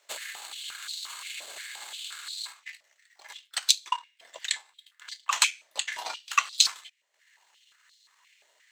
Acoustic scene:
restroom